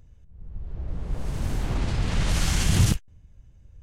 Huge Explosion Part 1 - Shockwave
Part 1 of a ridiculously huge parody of a nuclear explosion for comedic effect (Played before parts 2 and 3, with a pause in between)
Created using these sounds:
explosion, nuclear, detonation, shockwave, bomb